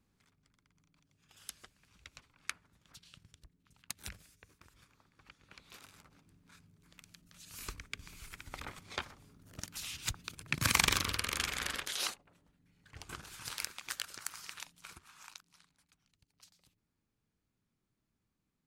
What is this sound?
Efeito sonoro gravado nos estudios de audio da Universidade Anhembi Morumbi para a disciplina de "Captação e edição de Audio" do curso de Radio TV e Internet pelos estudantes: Arthur Eloi, Heverton Oliveira, Joao Lucas Souza, Julia Lelli, Matheus Santanielli, Vytoria Reis e William Brandini.
Trabalho orientado pelo professor Felipe Merker Castellani.